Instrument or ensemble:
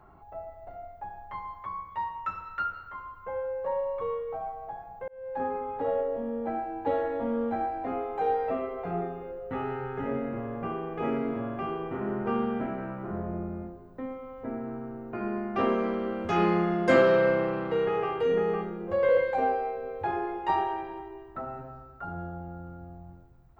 solo piano